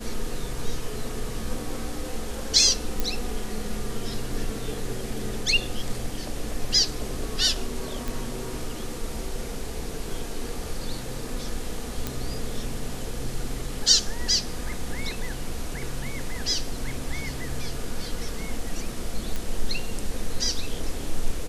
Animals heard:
California Quail, Hawaii Amakihi